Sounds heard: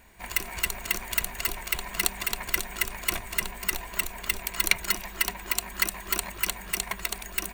mechanisms